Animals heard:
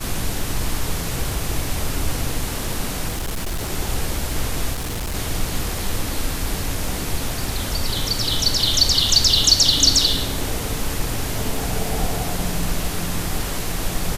Ovenbird